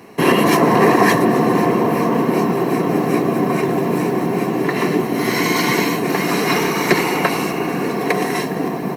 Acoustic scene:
car